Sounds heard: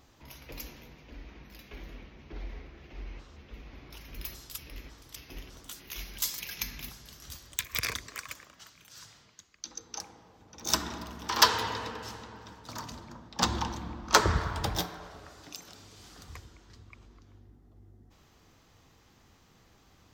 door open close, footsteps, keychain